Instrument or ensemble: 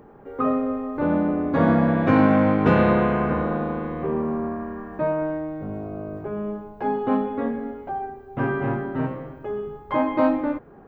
solo piano